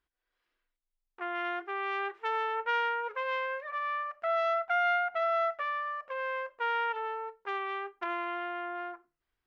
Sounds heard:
trumpet, brass instrument, musical instrument, music